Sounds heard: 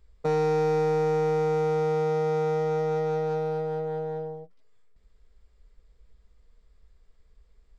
wind instrument and woodwind instrument, musical instrument, music